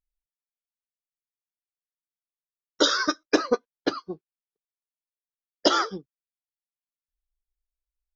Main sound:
cough